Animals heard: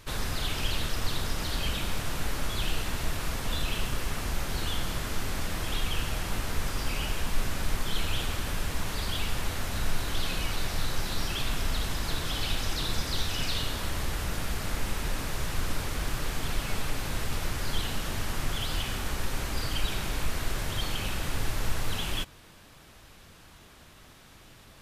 Ovenbird, Red-eyed Vireo